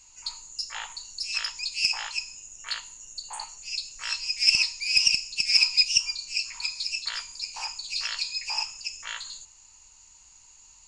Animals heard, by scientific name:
Dendropsophus minutus, Dendropsophus nanus, Scinax fuscovarius